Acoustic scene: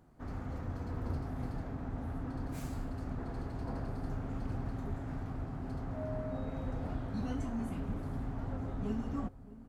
bus